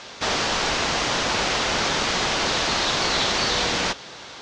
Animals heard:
Ovenbird